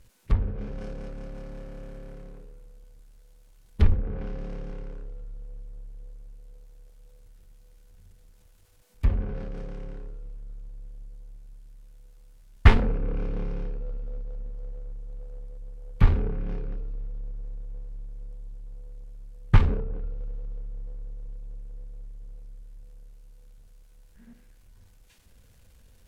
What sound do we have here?
Stuck a ZoomZH1 in an oven, slowly opened and closed it and then closed it and hit it several times. Denoised with iZotope RX.